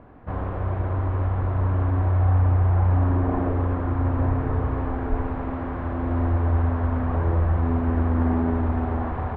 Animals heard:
Tufted Titmouse